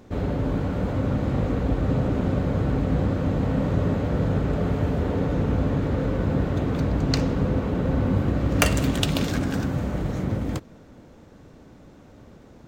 heavy door open close outside to inside
A heavy-duty studio door opening and closing from outside in the loud hallway to inside the studio.
open, loud, heavy, close, closing, opening, quiet, hallway, thud, door, iron, studio